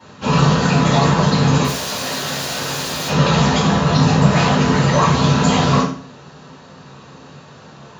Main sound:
pump